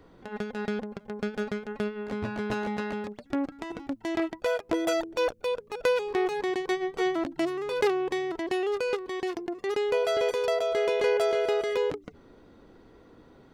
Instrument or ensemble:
acoustic guitar